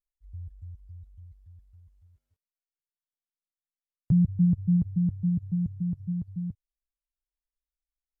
EVOLUTION EVS-1 PATCH 097
Preset sound from the Evolution EVS-1 synthesizer, a peculiar and rather unique instrument which employed both FM and subtractive synthesis. This pulsed sound is a multisample at different octaves.
evolution, evs-1, gated, patch, preset, pulse, pulsed, synth, synthesizer